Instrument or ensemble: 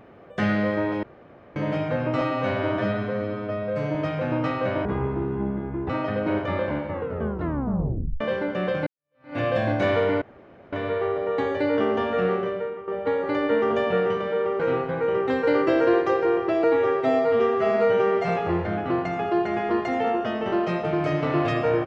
solo piano